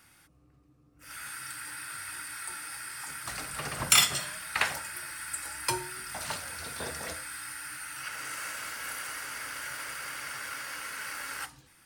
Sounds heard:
cutlery dishes, running water